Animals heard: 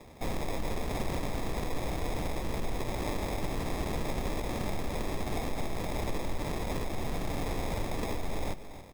Black-throated Blue Warbler, Black-throated Green Warbler, Red-eyed Vireo